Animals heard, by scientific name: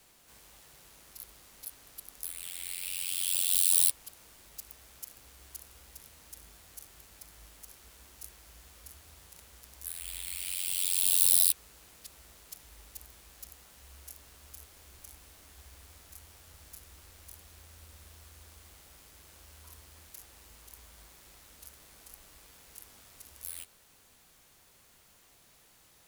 Stenobothrus nigromaculatus